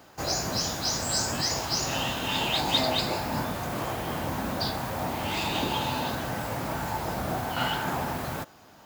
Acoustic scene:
park